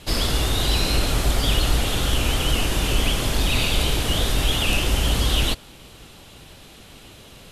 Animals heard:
Eastern Wood-Pewee, Red-eyed Vireo